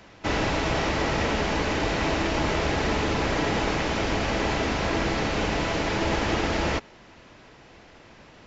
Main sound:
fan